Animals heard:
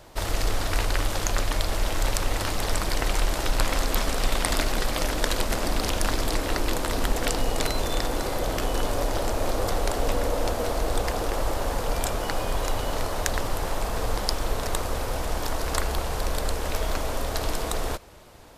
Hermit Thrush